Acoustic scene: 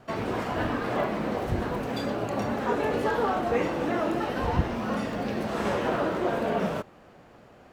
crowded indoor